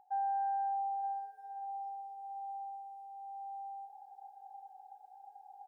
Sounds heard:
acoustic guitar, guitar, plucked string instrument, musical instrument, music